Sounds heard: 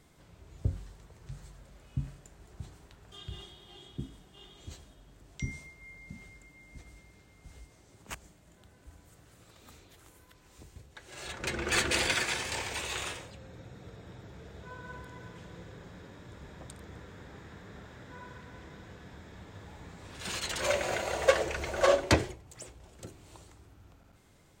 footsteps, phone ringing, window open close